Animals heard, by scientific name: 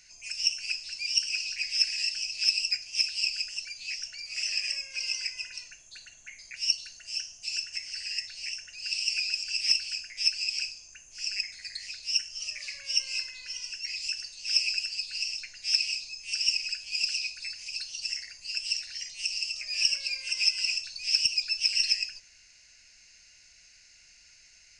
Dendropsophus minutus, Dendropsophus nanus, Leptodactylus podicipinus, Physalaemus albonotatus